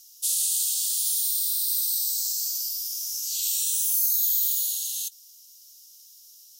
a picture of myself made with noise, you can see it looking at the spectrogram. In Audacity, for example, select the spectrum view instead of the more commonly used waveform view. To get a decent resolution the spectrogram should have a relatively narrow FFT band (1024 or above), results are best in grayscale. The original stereo audio file was produced with GNU/GPL Enscribe 0.0.4 by Jason Downer, then converted to converted to a single channel with Audacity